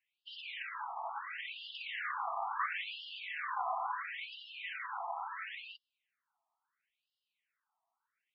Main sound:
fan